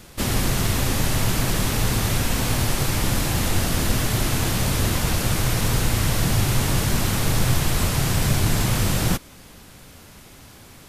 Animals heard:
Mountain Chickadee